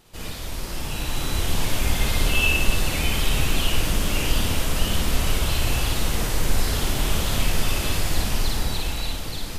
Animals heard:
Black-throated Green Warbler, Ovenbird, Red-eyed Vireo, Scarlet Tanager